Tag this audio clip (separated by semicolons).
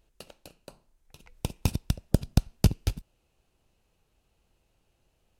Essen; Germany; January2013; SonicSnaps